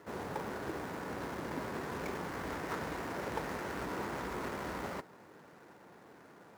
after rain wet road car passby urban ext night
Night recording of a urban environment, right after some rain. Lots of wet.
car, exterior, night, road, urban, wet